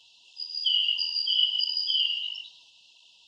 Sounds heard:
bird, wild animals, animal